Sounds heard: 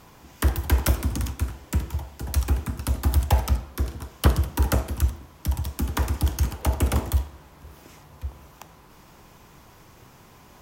keyboard typing